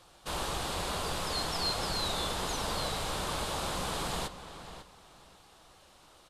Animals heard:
Cabanis's Ground-Sparrow